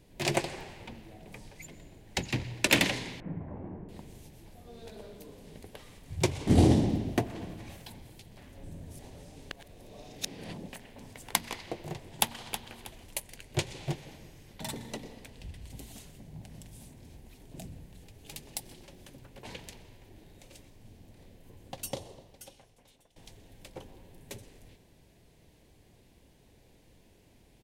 People and machinery working - Rome
Recording made during the dismantling of the facilities and stage sets assembled in the Auditorium Conciliazione, immediately after an event just finished; sounds produced by people working, voices of the workers, drones of machinery, every sound is colored by the special acoustics and reverberation of this concert hall.
Recorded with a Zoom H4n.
Registrazione effettuata durante il disallestimento degli impianti e delle scenografie montate nella sala dell'Auditorium di via della Conciliazione, subito dopo un evento appena concluso; i suoni dei lavori, le voci degli operai, i ronzii delle macchine, ogni suono è colorato dall'acustica particolare e dal riverbero di questa sala da concerti.
Registrato con uno Zoom H4n.
concert-hall, constructing, construction, drilling, field-recording, reverb, work, workers